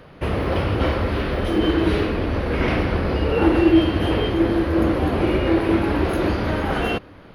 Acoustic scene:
subway station